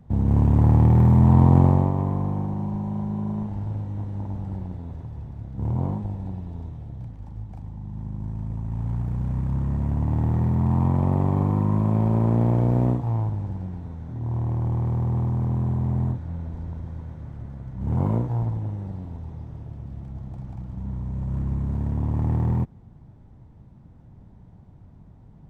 MGB at exhaust start drive shift
Recorded with the mic on the rear bumper of a 1974 MGB sportscar. Start, drive off, up through gears, steady state, and shut-off. Very throaty period correct exhaust note appropriate for British sports cars from the 30's through 80's. Recorded outside of car so would work best for driving follow shots, drive by's, or car entering/leaving a scene. Think of a fighter pilot driving up in his MG car to the airfield in Battle of Britain; yeah, that kind of scene!
british-sports-car, classic-car-exhaust, exhaust-sound, MG, MGA, MGB, MGTC